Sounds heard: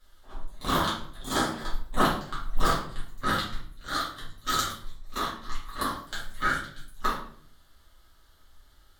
chewing and mastication